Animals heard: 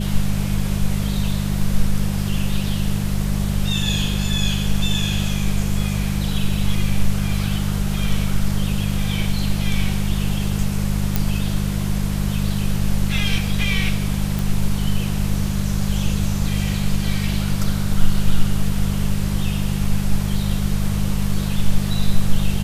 Blackburnian Warbler, Blue Jay, Red-eyed Vireo